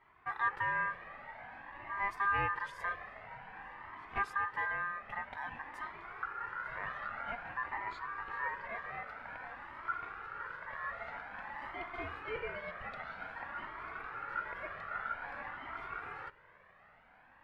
Street with people walking around, Prague center
Tascam DR-70D, Sennheiser K6 ME 66 mike, mono